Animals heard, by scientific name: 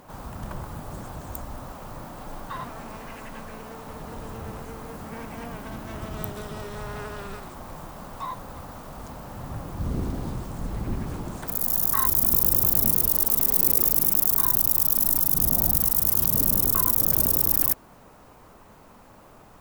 Conocephalus fuscus